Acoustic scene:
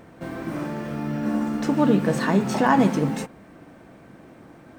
crowded indoor